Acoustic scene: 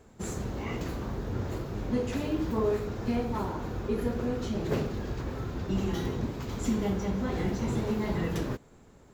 subway station